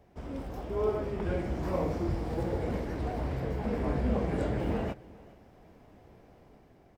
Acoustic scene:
subway station